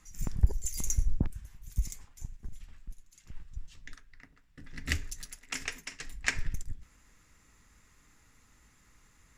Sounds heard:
door open close, footsteps, keychain